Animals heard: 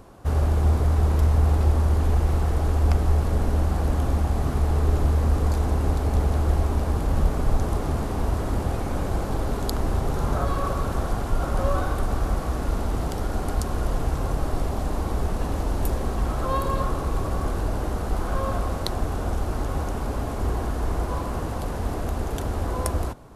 Canada Goose